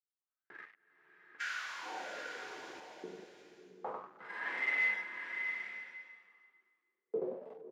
Multiple sounds of a plate quickly sliding through a table
multiple, plate, sliding-plate